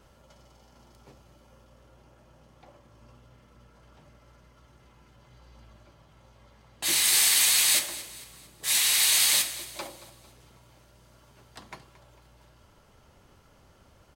Cappuccino coffee steamer dry blast clearing nozzle - 01
various steam blast cleaning out moister from steam wand